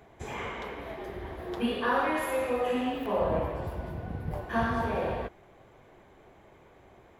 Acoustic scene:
subway station